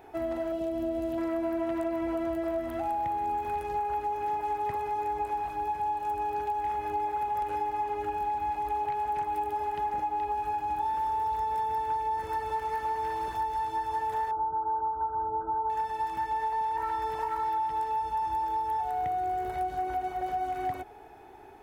Ethno Folk Native-American Flute Atmosphere Atmo Amb Sad Meditative Mood Cinematic Surround
Amb, Ambient, Atmo, Atmosphere, Chill, Cinematic, Dark, Drone, Ethno, Film, Flute, Folk, Meditative, Mood, Movie, Native-American, Relax, Sad, Spa, Surround